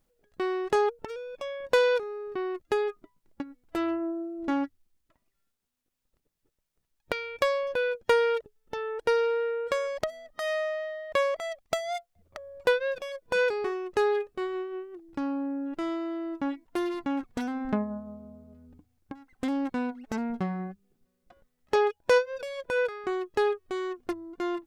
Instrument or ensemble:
acoustic guitar